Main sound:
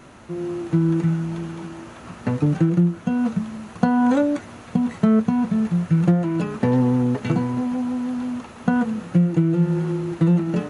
guitar